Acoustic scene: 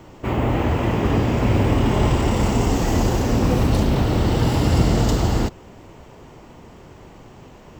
street